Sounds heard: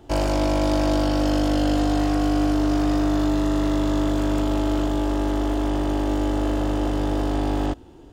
coffee machine